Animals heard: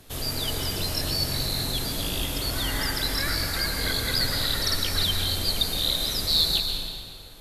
Erckel's Francolin, Eurasian Skylark